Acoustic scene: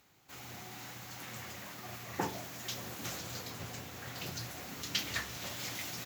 restroom